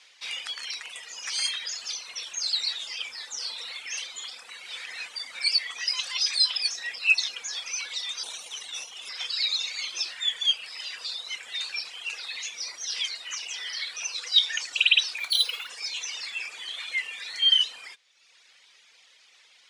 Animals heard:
Apapane, Hawaii Akepa, Iiwi, Warbling White-eye